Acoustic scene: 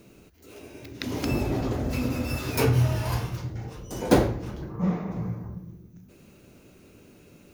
elevator